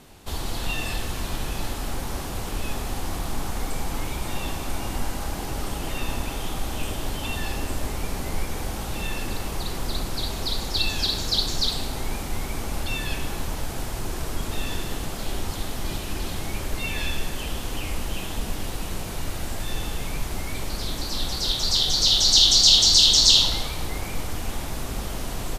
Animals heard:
Blue Jay, Ovenbird, Red-eyed Vireo, Scarlet Tanager, Tufted Titmouse